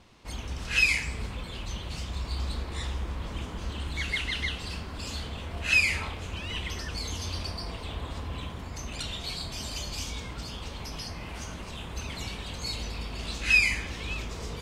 In the small zoo at summer. Park naturalists. Center of city. Tweet. Noise of cars and tram on the road. Somebody talks on the mobile phone. Sound of thunderstorm incoming.
Recorded: 25-07-2013.
XY-stereo.
Recorder: Tascam DR-40
atmosphere, birds, ambient, ambience, soundscape, city, background-sound, ambiance, field-recording, mammal, town, noise, zoo, animal